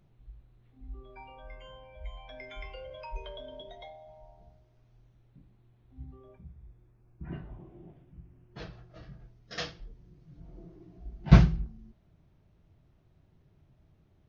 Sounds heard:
phone ringing, wardrobe drawer open close